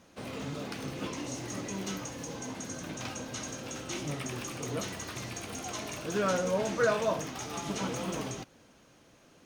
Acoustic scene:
crowded indoor